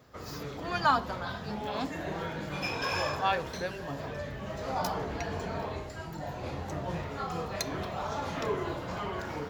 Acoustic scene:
restaurant